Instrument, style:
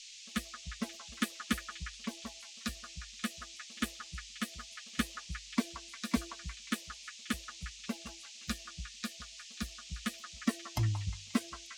drum kit, neworleans